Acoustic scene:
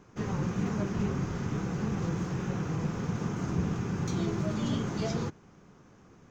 subway